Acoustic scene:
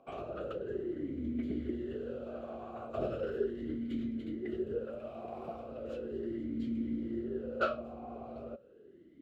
bus